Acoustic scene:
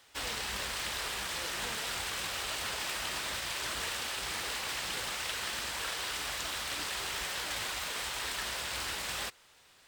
park